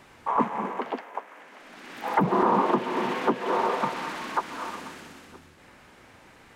Depth Charges Kaboom SFX
Recording of me flipping an electric switch in the bathroom, when I pitched down & went on to process it with weirdo effects, sounded off an explosion like that of a depth charge.
ableton, charge, deep, depth, dive, explosion, foley, impact, processed, recording, soundeffect, soundscape, switch, underwater